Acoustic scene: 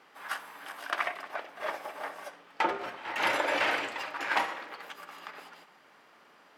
kitchen